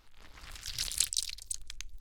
rubber anti stress ball being squished
recorded with Rode NT1a and Sound Devices MixPre6
blood, bones, brain, flesh, foley, goo, gore, gross, horror, horror-effects, mush, slime, splat, squelch, squish, wet, zombie